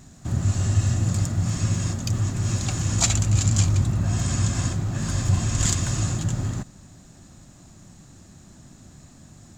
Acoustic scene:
car